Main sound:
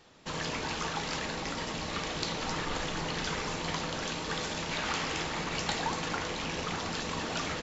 pump